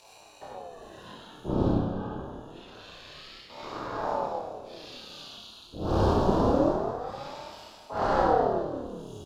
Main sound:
sigh